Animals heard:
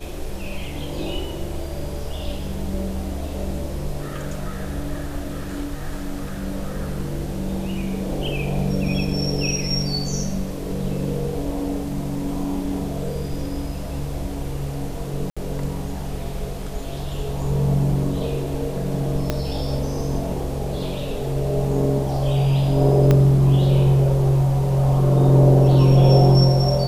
American Crow, American Robin, Black-throated Green Warbler, Eastern Wood pewee, Red-eyed Vireo